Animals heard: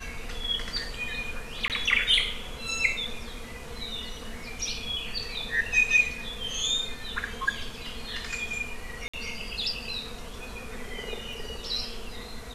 Apapane, Iiwi, Omao